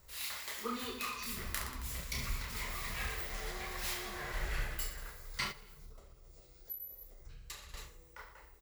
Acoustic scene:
elevator